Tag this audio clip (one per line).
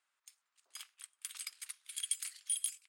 Design
Door
Foley
Jingle
Jingling
Key
Keys
Lock
Rattle
Real
Recording
Sound